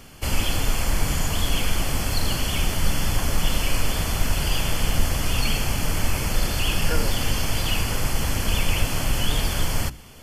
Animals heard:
Black-throated Green Warbler, Blue-headed Vireo, Red-eyed Vireo